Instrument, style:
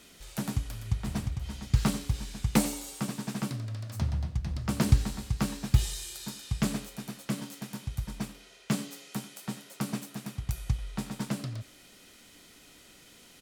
drum kit, jazz